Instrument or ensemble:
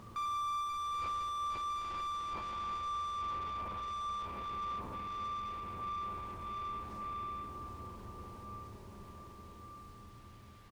grand piano